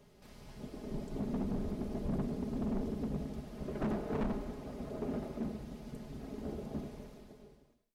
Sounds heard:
rain, water